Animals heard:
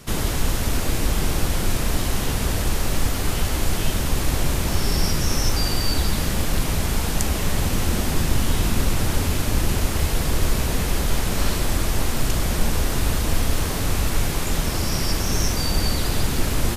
Black-throated Green Warbler